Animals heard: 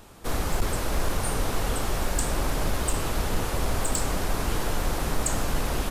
Eastern Chipmunk